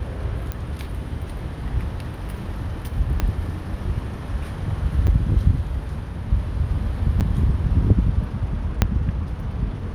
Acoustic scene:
street